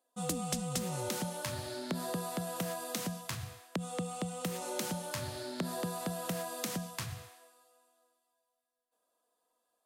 Cinematic 80s Beat
80s Dance Pop
130bpm Key D
Vocal Synth Drums
8 seconds
Cinematic
Not required but if you use this in a project I would love to know! Please send me a link.
vocal-synth, cinematic, 80s